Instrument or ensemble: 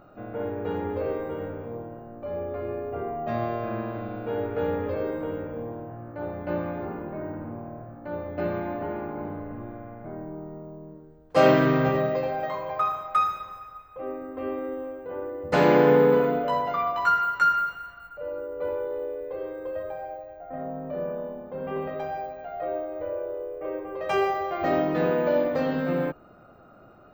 solo piano